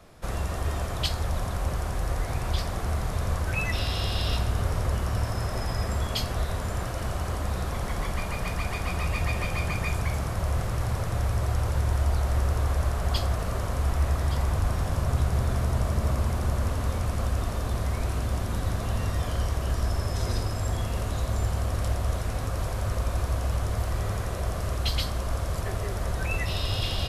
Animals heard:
Northern Flicker, Red-winged Blackbird, Song Sparrow